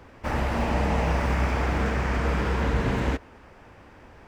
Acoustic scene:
street